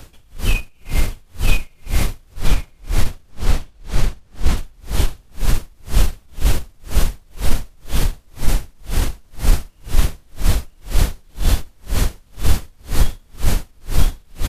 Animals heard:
American Robin, Blue-headed Vireo, Ovenbird